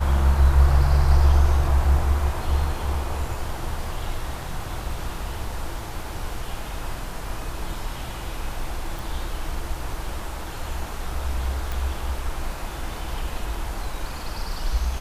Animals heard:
Black-throated Blue Warbler, Red-eyed Vireo